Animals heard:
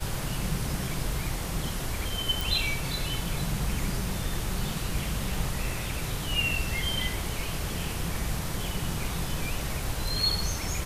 Hermit Thrush